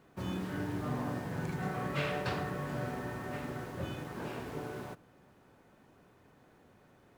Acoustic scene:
cafe